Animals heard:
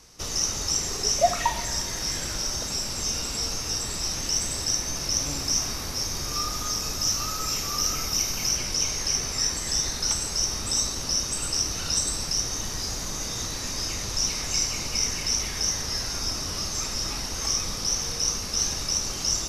Black-faced Antthrush, Blue-gray Saltator, Red-bellied Macaw, Russet-backed Oropendola, Undulated Tinamou, White-winged Becard, unidentified bird